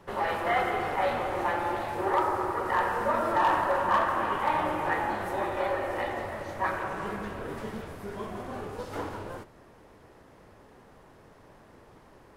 Indoor environment at Budapest Grand Market Hall
Environment of Budapest Grand Market Hall in 2014, lasd days before christmas.
budapest, grand, hall, market, people